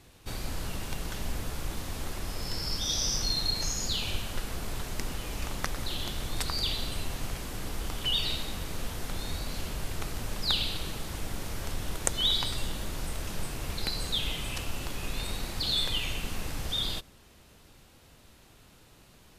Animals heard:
Black-throated Green Warbler, Blue-headed Vireo, Hermit Thrush